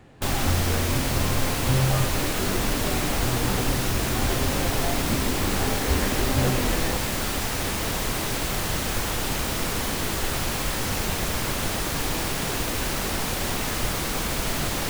Busy Coffee Shop, Live Acoustic Guitar Music
The interior of a small coffee shop filled with people. Someone plays soothing acoustic guitar in the corner. Children play, students type on their laptops, baristas prepare hot drinks.
coffee, coffee-shop, crowd, guitar, walla